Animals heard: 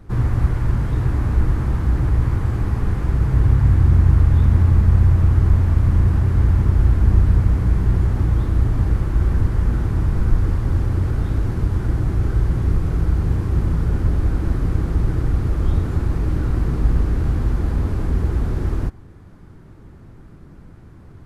Eastern Towhee